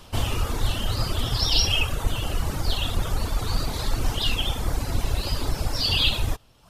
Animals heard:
Eastern Phoebe, Red-eyed Vireo